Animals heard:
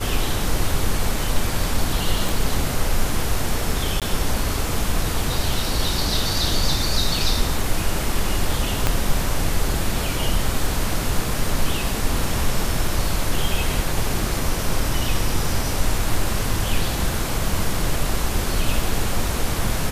Ovenbird, Red-eyed Vireo